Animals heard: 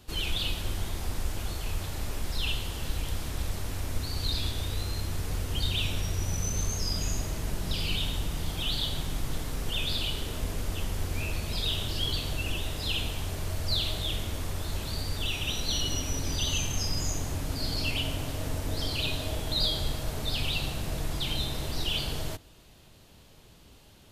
Black-throated Green Warbler, Eastern Wood pewee, Red-eyed Vireo, Scarlet Tanager